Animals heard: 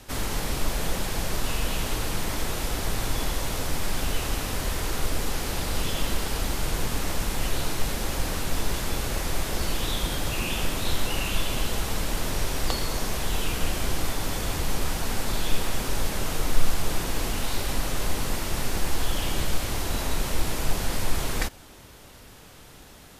Black-throated Green Warbler, Red-eyed Vireo, Scarlet Tanager